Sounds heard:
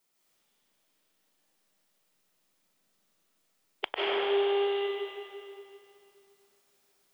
telephone, alarm